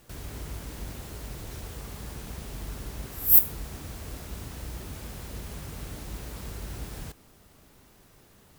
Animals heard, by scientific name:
Poecilimon affinis